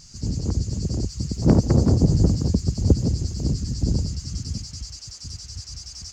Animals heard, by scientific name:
Lyristes plebejus